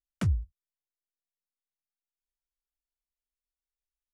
KD Trance 01
A layered and processed kick drum I made, suitable for trance or techno.